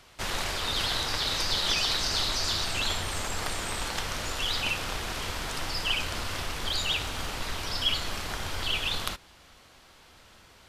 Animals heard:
Blackburnian Warbler, Ovenbird, Red-eyed Vireo